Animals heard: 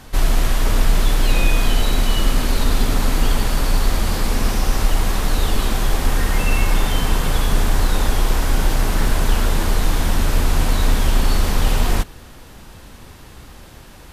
Blue-headed Vireo, Hermit Thrush, Northern Parula, Red-winged Blackbird